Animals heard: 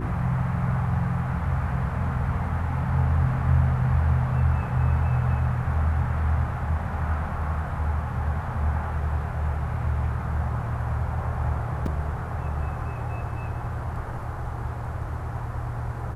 Tufted Titmouse